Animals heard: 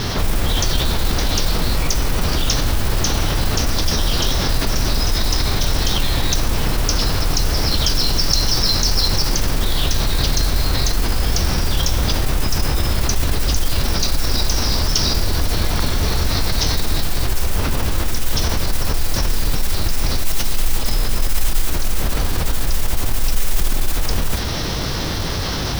Black-capped Chickadee, Black-throated Blue Warbler, Black-throated Green Warbler, Hermit Thrush, Ovenbird, Red-eyed Vireo